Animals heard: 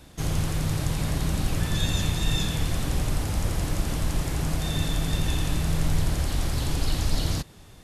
Blue Jay, Ovenbird